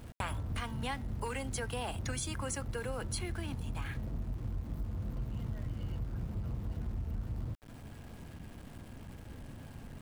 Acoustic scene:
car